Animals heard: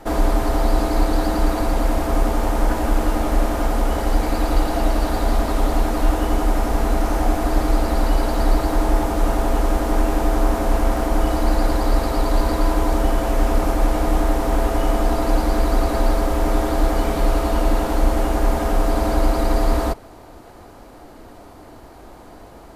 Common Yellowthroat, Pine Warbler